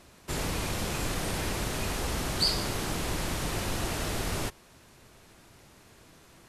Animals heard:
unidentified bird